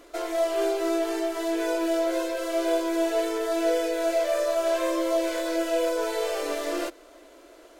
80s synth arpeggio ...
80s synth arpeggio
digital, soundscape, synth, 80s, drone, granular, evolving, analog, waldorf, multisample, multi-sample, experimental, pad, reaktor, electronic, space-pad, ambient, space, arpeggio